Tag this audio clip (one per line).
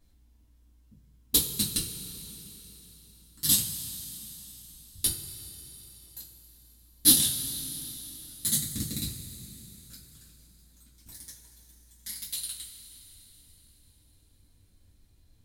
foley
handcuff